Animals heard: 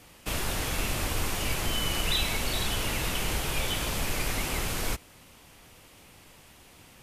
American Robin, Hermit Thrush